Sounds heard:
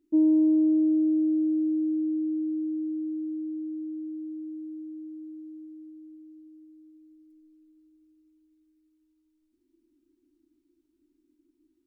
piano, keyboard (musical), musical instrument, music